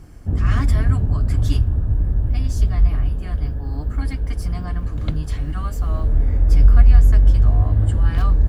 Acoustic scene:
car